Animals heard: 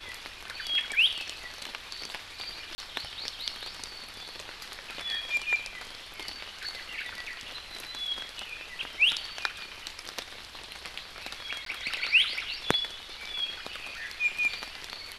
Apapane, Hawaii Amakihi, Iiwi, Omao